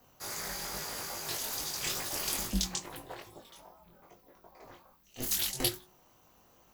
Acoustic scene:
restroom